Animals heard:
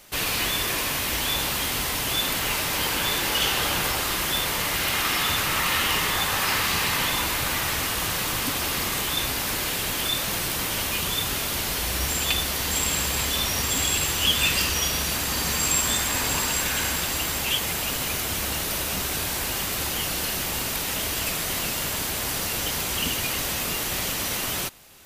White-browed Robin-Chat